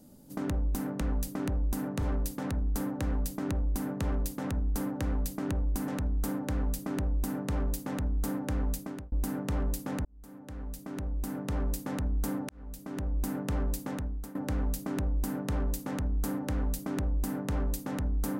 DrumBass 80sUpdown Gsus4 120BPM
Actually, it's a little bit of a sound package. But sharing is always good. My drum bass sounds can be used in house, nu-disco and dance pop projects. Obviously when I was listening, I felt that these sound samples were a bit nostalgic. Especially like the audio samples from the bottom of pop music early in the 2000s. There are only drum bass sound samples. There are also pad and synth sound samples prepared with special electronic instruments. I started to load immediately because I was a hasty person. The audio samples are quite lacking right now. There are not many chord types. I will send an update to this sound package as soon as I can. Have fun beloved musicians :)
drum, loop, deep-house, hard, chord, soundesign, beat, programmed, electro, drum-bass, kick, rhytyhm, house, dance, nu-disco, bass, club, hihat, producer